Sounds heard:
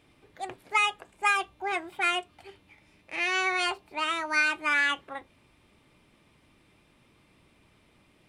speech, human voice